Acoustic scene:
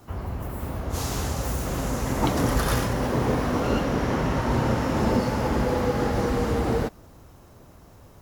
subway station